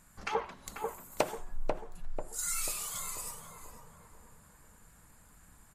audi a4 b8 20tdi foley back open mechanism and engine mono
This ambient sound effect was recorded with high quality sound equipment and comes from a sound library called Audi A4 B8 2.0 TDI which is pack of 171 high quality audio files with a total length of 158 minutes. In this library you'll find various engine sounds recorded onboard and from exterior perspectives, along with foley and other sound effects.
a4, audi, automobile, back, car, close, closing, diesel, door, effect, engine, foley, gear, hydraulic, mechanism, motor, open, opening, sound, vehicle